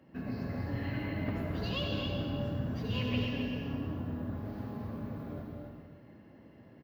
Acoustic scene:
car